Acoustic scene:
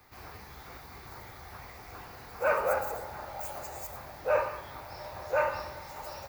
park